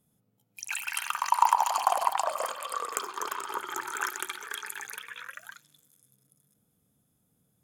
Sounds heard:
liquid